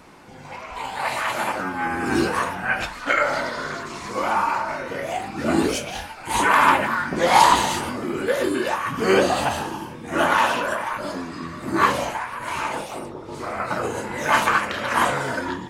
Multiple people pretending to be zombies, uneffected.